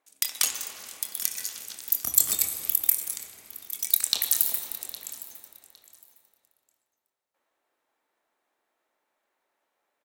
Dropped, crushed egg shells. Processed with a little reverb and delay. Very low levels!
splinter, crackle, crush, crunch, eggshell, ice, drop